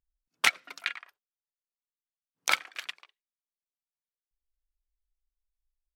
SFX wood fall pile bunch stone floor 01
SFX, wood, fall, pile, bunch, stone floor, drop, falling, hit, impact